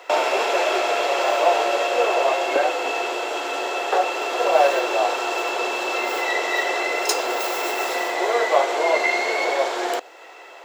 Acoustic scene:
subway